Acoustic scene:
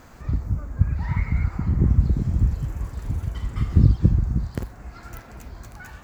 park